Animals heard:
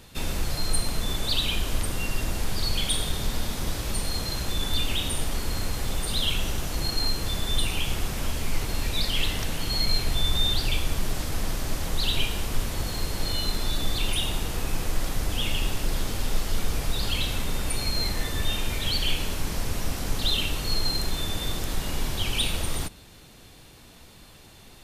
Black-capped Chickadee, Eastern Chipmunk, Hermit Thrush, Red-eyed Vireo